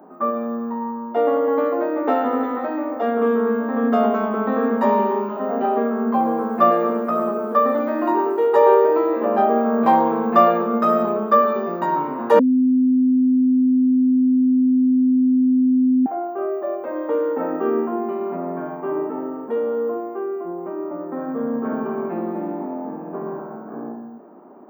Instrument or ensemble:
solo piano